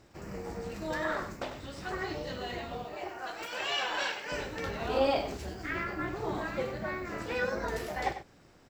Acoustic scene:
crowded indoor